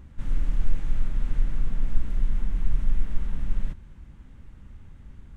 highway 441 red light
Binaural audio. Red light in America means stop, so the car I am in does exactly that. Not much else to say. You can hear some cars passing, and one in particular gives some nice creaking as it accelerates. You can hear it in the right ear.